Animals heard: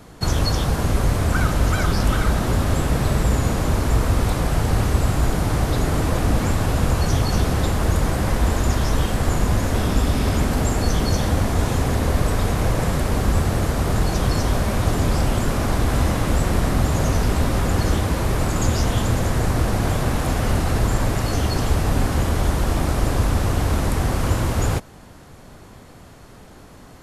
American Crow, Black-capped Chickadee, Blue Jay